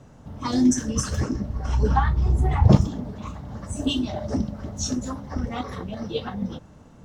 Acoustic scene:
bus